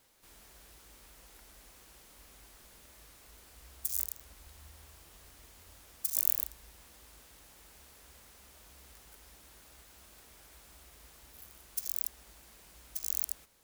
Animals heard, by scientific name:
Omocestus petraeus